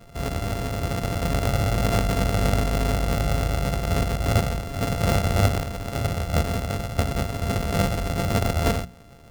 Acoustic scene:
bus